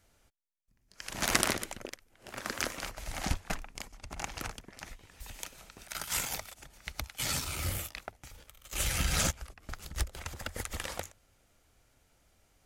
Handling and opening a large brown paper padded envelope from Amazon. Ripping the package open after handling it. Pulling out the items inside. Rustling items around. Setting items down on a desk. Crumpling the envelope.
Recorded in my studio on a Neumann TLM 103 microphone.
amazon, craft-paper, envelope, foley, handle, mailer, opening-package, packaging, paper, perforation, rip, rustle, shake, shipment, shipping-material, squish, tap, tape